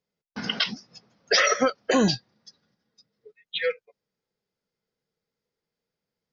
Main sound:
cough